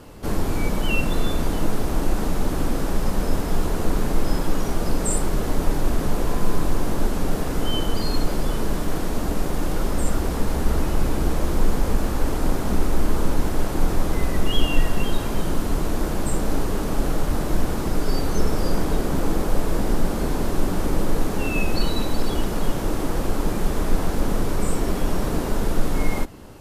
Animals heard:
Hermit Thrush, White-throated Sparrow